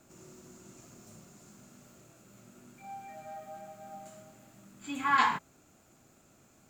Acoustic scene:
elevator